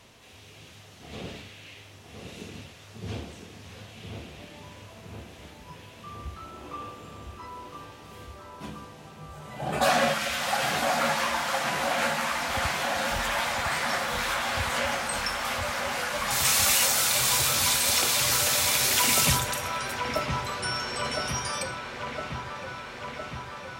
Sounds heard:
phone ringing, running water, toilet flushing, vacuum cleaner